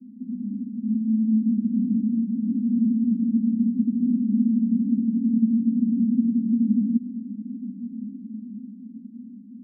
gas station walkaround
walking around the gas station
ambience, field-recording, traffic